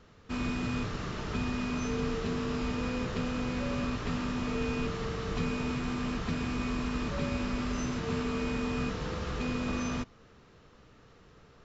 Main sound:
slide rail